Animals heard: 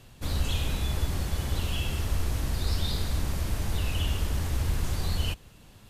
Hermit Thrush, Red-eyed Vireo